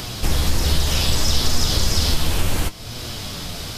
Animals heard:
Ovenbird, Red-eyed Vireo